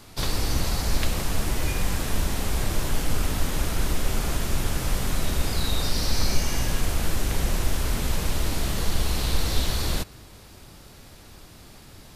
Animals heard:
Black-throated Blue Warbler, Ovenbird